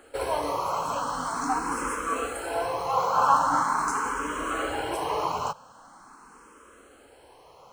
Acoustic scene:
subway station